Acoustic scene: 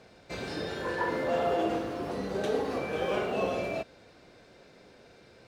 subway station